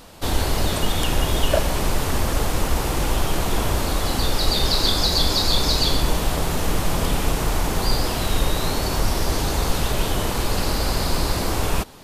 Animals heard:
Chestnut-sided Warbler, Eastern Wood pewee, Ovenbird, Pine Warbler, Veery